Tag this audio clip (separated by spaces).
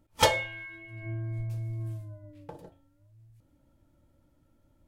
bell bell-set bell-tone bong ding dong doppler hit impact ping ring shift swipe tone water